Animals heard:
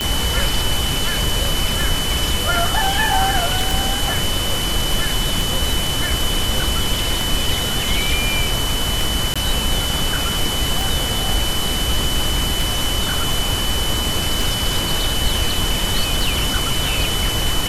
Blue-naped Mousebird